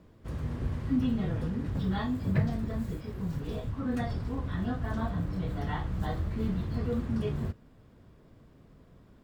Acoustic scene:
bus